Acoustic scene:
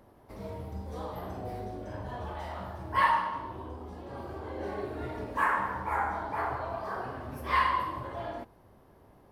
crowded indoor